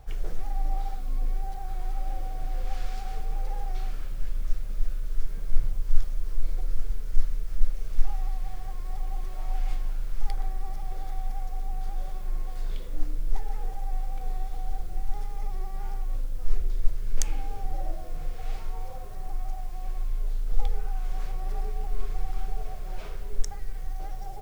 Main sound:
mosquito